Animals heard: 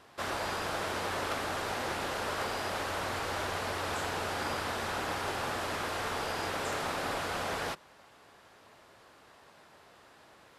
Rufous-capped Warbler